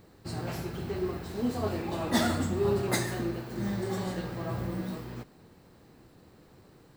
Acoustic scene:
cafe